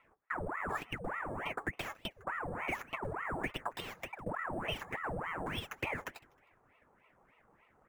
Wah-wah rhythmic riff on stratocaster guitar. Recorded using Line6 Pod XT Live.